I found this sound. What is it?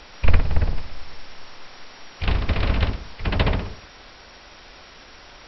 Vibrating metal ruler on cake tin (slow)